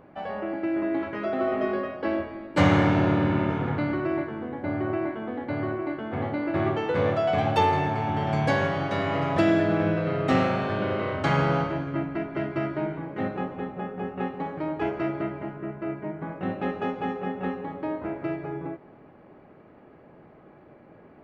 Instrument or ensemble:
solo piano